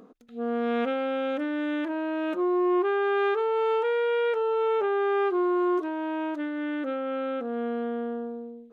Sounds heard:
wind instrument and woodwind instrument, musical instrument, music